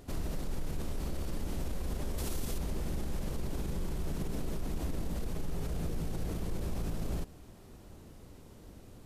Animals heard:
Black-throated Green Warbler